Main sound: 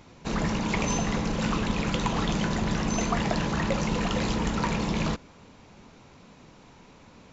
pump